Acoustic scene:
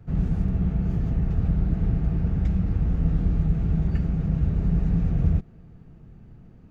car